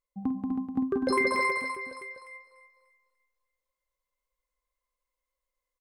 131659 bertrof game-sound-intro-to-game & 80921 justinbw buttonchime02up 8
attention, sound, chime